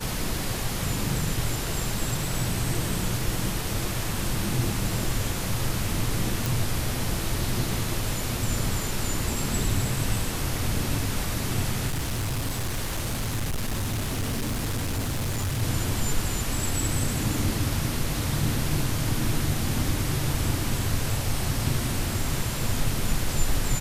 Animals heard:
Golden-crowned Kinglet, Red-breasted Nuthatch